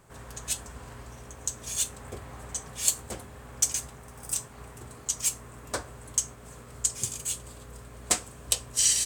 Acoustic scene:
kitchen